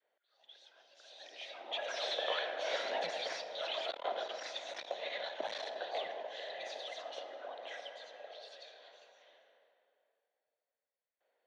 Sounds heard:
whispering, human voice